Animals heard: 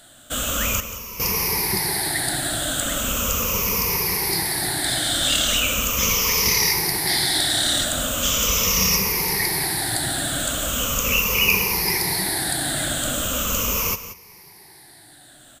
Ring-necked Dove